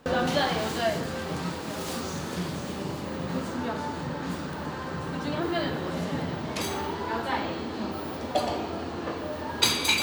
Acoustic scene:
crowded indoor